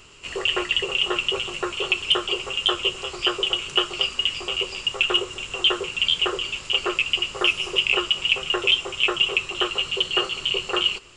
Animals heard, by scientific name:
Boana bischoffi, Boana faber, Dendropsophus minutus, Elachistocleis bicolor, Sphaenorhynchus surdus